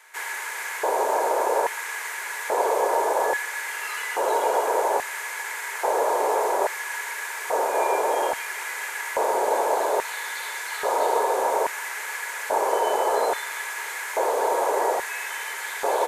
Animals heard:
Blue Jay, Hermit Thrush, Ovenbird